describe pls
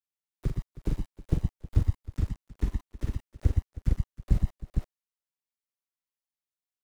Recorded by mouth
jog, jogging, fast-walking